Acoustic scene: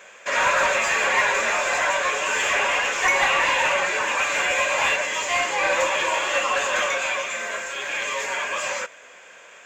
crowded indoor